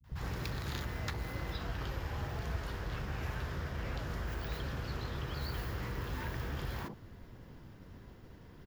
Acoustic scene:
park